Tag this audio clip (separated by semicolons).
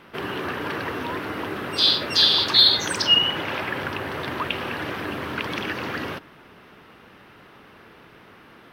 melospiza-melodia; sherman-island